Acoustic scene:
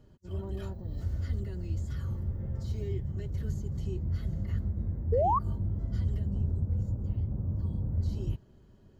car